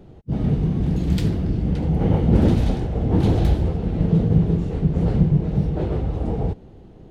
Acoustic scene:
subway